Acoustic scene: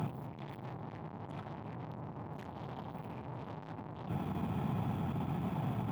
car